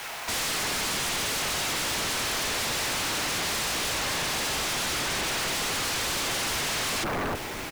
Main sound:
fan